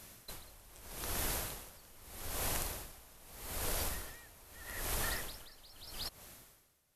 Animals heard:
Erckel's Francolin, Hawaii Amakihi